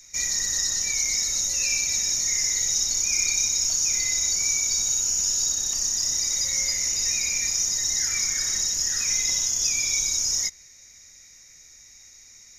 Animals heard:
Buff-throated Woodcreeper, Goeldi's Antbird, Gray-fronted Dove, Hauxwell's Thrush, Plumbeous Antbird, Rufous-fronted Antthrush